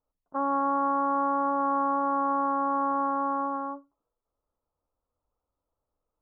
Trumpet - Csharp4
Part of the Good-sounds dataset of monophonic instrumental sounds.
instrument::trumpet
note::Csharp
octave::4
midi note::49
good-sounds-id::2830